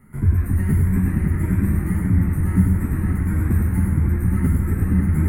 Arturia Acid Chorus Loop
Created With:
Arturia Minibrute
Arturia Drumbrute
Novation Circuit (Drums Only)
February 2019